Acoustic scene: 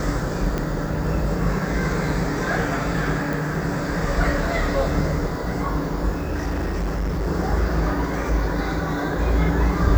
residential area